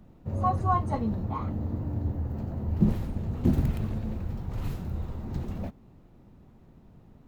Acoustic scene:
bus